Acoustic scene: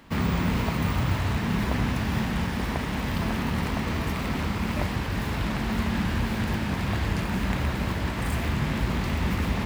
street